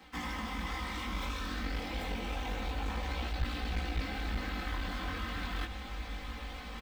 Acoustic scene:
park